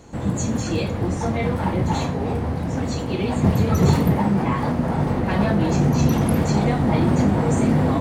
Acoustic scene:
bus